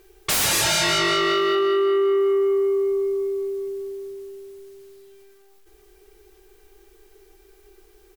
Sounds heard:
glass